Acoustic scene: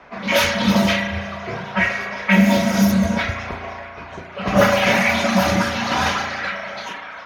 restroom